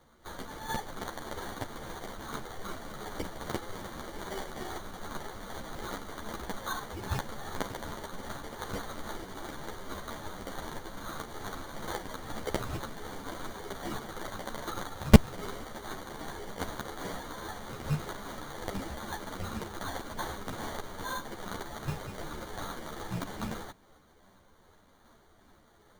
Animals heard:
Iiwi